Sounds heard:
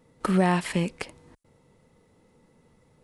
female speech and woman speaking, speech, human voice